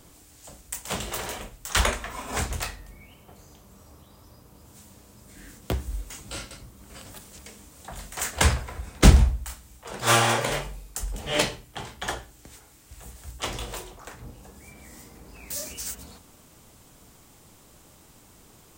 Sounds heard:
window open close